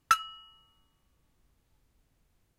Sample pack of an Indonesian toy gamelan metallophone recorded with Zoom H1.
gamelan, percussive